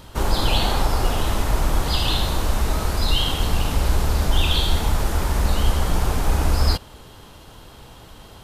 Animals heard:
Eastern Wood pewee, Red-eyed Vireo